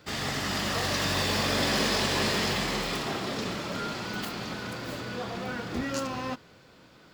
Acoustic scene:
street